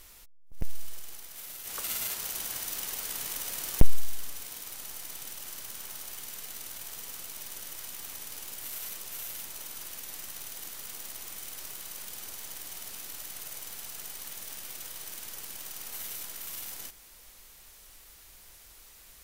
electric noise edirol r-44 pumped volume
edirol-r-44, electric, noise